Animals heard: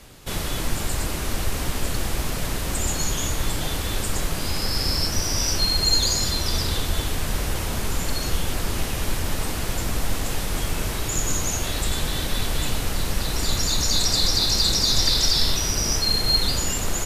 Black-capped Chickadee, Black-throated Green Warbler, Ovenbird, Yellow-rumped Warbler